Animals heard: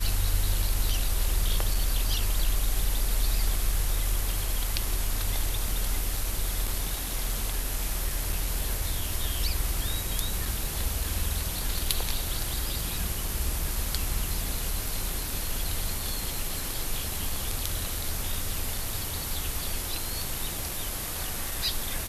Eurasian Skylark, Hawaii Amakihi